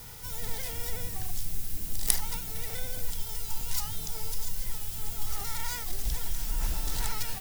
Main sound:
mosquito